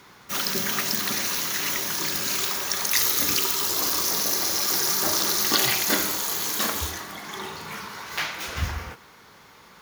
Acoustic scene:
restroom